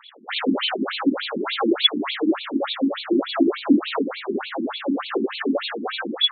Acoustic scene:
bus